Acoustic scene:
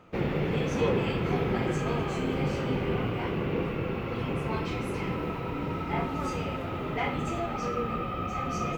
subway